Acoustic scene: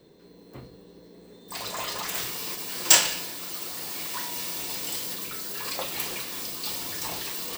kitchen